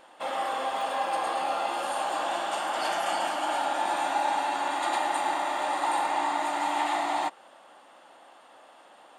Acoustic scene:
subway